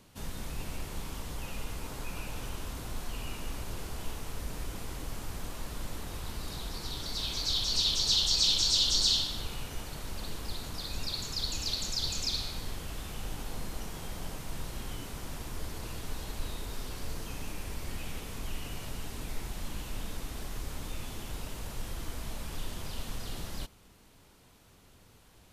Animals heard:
American Robin, Black-capped Chickadee, Black-throated Blue Warbler, Ovenbird, Red-eyed Vireo